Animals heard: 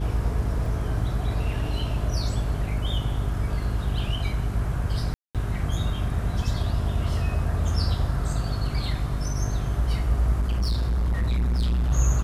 Gray Catbird